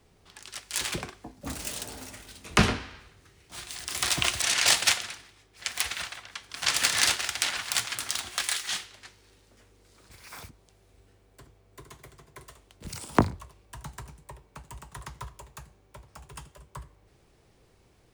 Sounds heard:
keyboard typing, wardrobe drawer open close